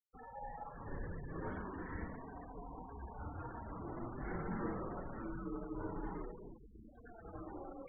environment 1st floor
Environment noise of the first floor of the library. People talking and reverberation. Recorded with a tape recorder in the library / CRAI Pompeu Fabra University.
1st, campus-upf, environment, floor, library, UPF-CS14